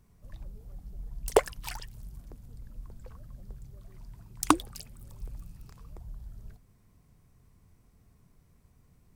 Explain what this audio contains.
lake swimming
Recording of my wife swimming in the Jezioro Dobczyckie - lake on the south of Poland during the August of 2016.
Some distant human voices, dog barking present in a few places.
mic: Rode NTG 3 in Rode Blimpc
recorder: Roland R26
gurgle, liquid, movement, pool, raw, splash, splashing, swim, swimming, vivid, water